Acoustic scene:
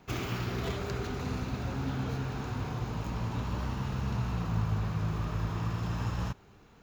street